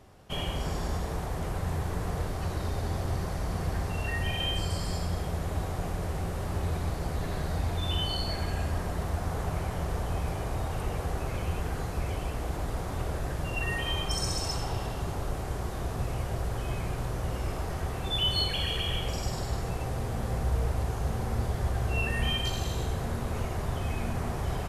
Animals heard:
American Robin, Wood Thrush